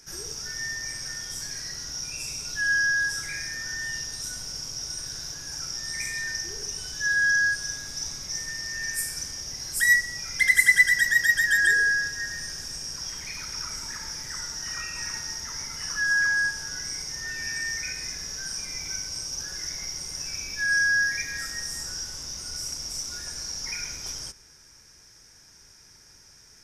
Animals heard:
Amazonian Motmot, Black-faced Antthrush, Bluish-fronted Jacamar, Cinereous Tinamou, Hauxwell's Thrush, Thrush-like Wren, White-throated Toucan